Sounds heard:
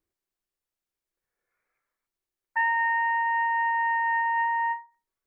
trumpet, brass instrument, musical instrument, music